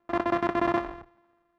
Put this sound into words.
Our editor Joe Beuerlein created this gun burst. This is the interleaved (5.0) version.
fi, science, sci